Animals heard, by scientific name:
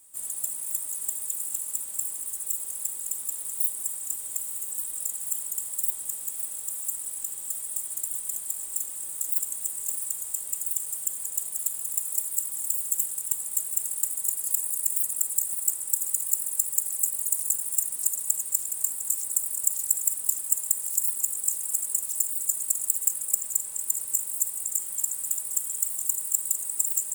Tessellana tessellata